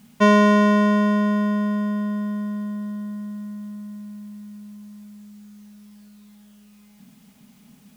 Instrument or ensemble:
fm piano